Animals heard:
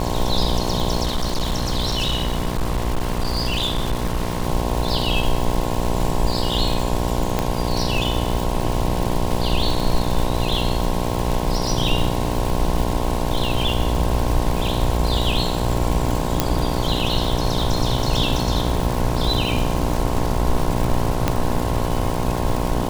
Black-and-white Warbler, Eastern Wood pewee, Hermit Thrush, Northern Parula, Ovenbird, Red-eyed Vireo